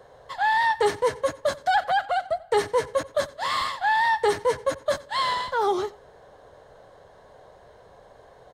breakup vocal remix 140 bpm
I took a selection then chopped, sequenced, and leveled it to a 4-bar loop at 140 bpm. since it's all eighth notes, it could work at 70 bpm for dubstep.
Sounds freakin' nuts if you double the pitch :)
"Break up: You're sorry?" by AmeAngelofSin
female, 140, vocals, loop, bpm